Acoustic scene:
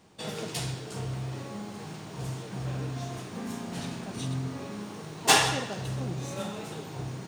cafe